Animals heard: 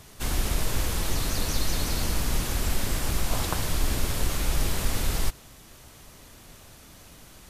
Nashville Warbler